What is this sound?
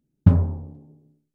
Slingerland70sBopKitKickBD20x14
Toms and kicks recorded in stereo from a variety of kits.
acoustic, drums